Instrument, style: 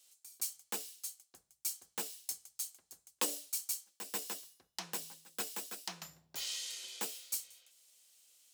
drum kit, rock